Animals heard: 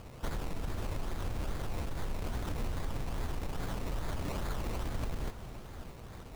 Blackburnian Warbler, Ovenbird